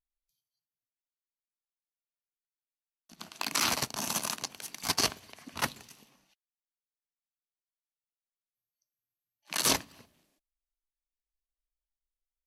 Velcro Rips
Ripping open a velcro bag
152, GARCIA, MUS, Pull, Pulled, Rip, Rips, SAC, Velcro